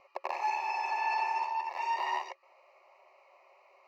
DSGNRise-int techno02short ASD lib-zoom-piezzo-stephan
techno, distorted, riser, electro, buzz